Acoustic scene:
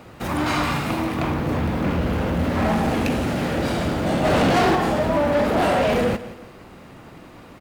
restaurant